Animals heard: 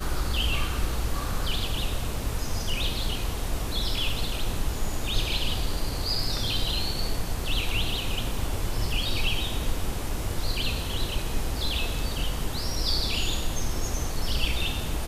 American Robin, Brown Creeper, Eastern Wood pewee, Red-eyed Vireo